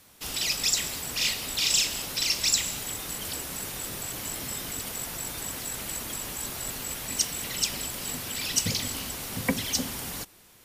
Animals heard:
Lesser Masked-Weaver, White-browed Sparrow-Weaver